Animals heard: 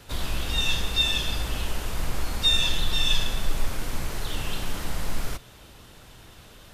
Blue Jay, Ovenbird, Red-eyed Vireo